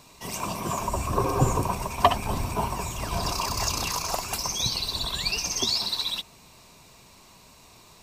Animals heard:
Hunter's Cisticola